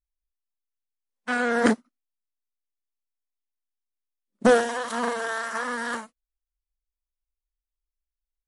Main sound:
insect buzz